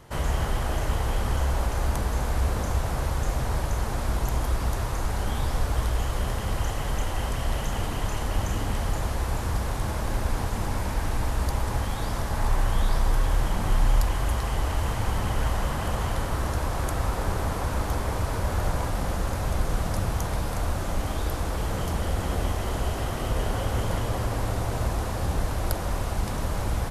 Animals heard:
Northern Cardinal